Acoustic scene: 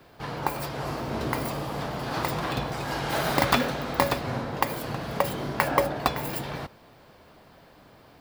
restaurant